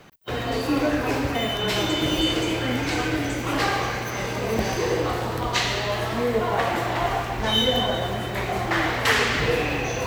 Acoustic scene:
subway station